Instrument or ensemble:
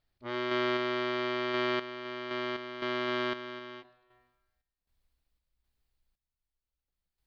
accordion